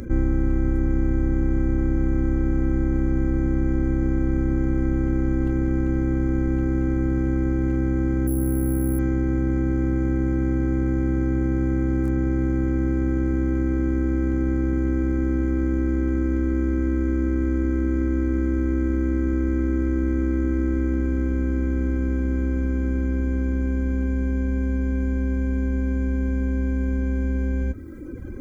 Synth Drone 1
Drone made of mixed up synths created using Reaper DAW for an underscore in a theatrical sound design
electronic, crescendo